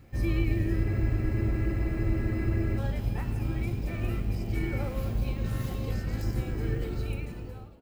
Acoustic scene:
car